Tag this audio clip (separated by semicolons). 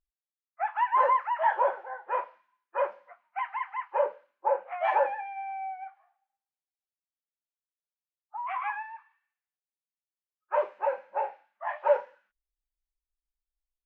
annoying; barking-dog; canine; coyote; desert-night-sounds; field-recording; fight; loopable